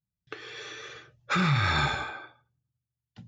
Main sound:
sigh